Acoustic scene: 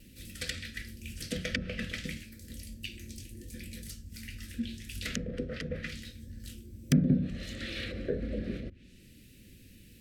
restroom